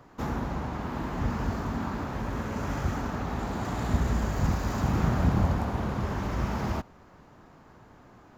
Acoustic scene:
street